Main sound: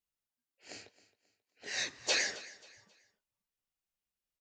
sneeze